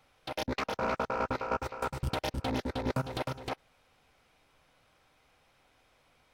Psy Trance Loop 145 Bpm 10
goa, Loop, Psy, psytrance, Trance